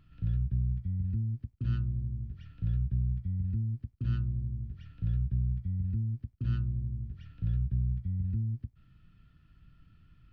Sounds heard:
bass guitar, guitar, plucked string instrument, musical instrument, music